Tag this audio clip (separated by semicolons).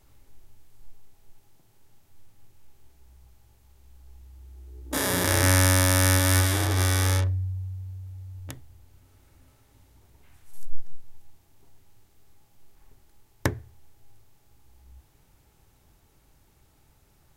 bass; creak; creaky; door; hinge; squeak; squeaky; wood; wooden